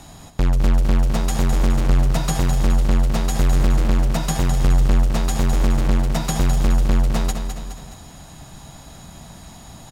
DT Record002
D-Lusion DRUMKiT.
break, drums, industrial, loop